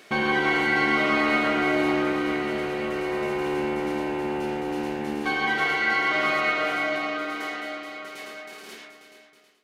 Futuristic Threathing March
Synth, bass strings, digital snare, futuristic sound effects. Haunting, threatening, spooky.
dark, idm, piano, glitch, futureistic, space, star, approaching, threatening, spooky, haunting, haunted, evil, planetary, war, spook, threatning, sound-effects, fx, spacy, stars, beat, future, threat, futuristic, march